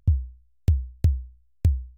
track12drumkick
part of kicks set